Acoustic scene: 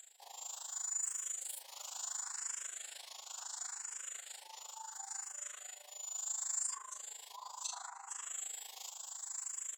elevator